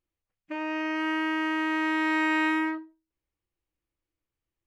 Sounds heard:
wind instrument and woodwind instrument, musical instrument, music